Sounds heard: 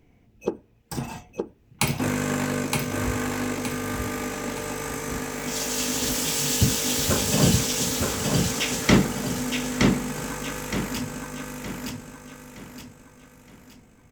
coffee machine, running water